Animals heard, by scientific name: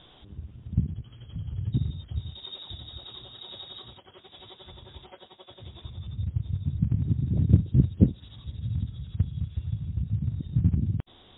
Lyristes plebejus